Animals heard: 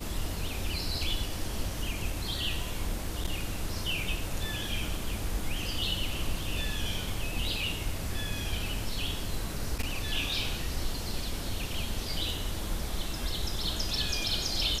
Black-throated Blue Warbler, Blue Jay, Ovenbird, Red-eyed Vireo